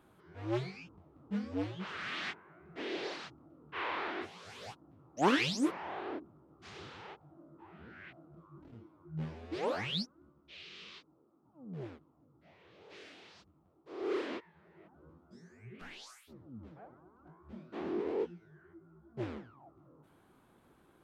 Space swirls
Disquieting, swirly sounds from a far-off galaxy. Sample originally generated using a Clavia Nord Modular and then processed with software.